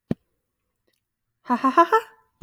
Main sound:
laughter